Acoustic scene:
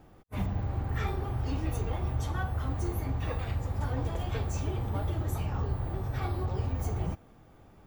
bus